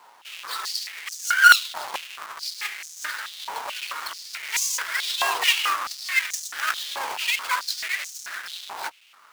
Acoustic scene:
park